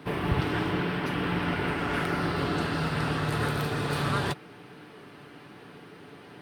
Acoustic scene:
street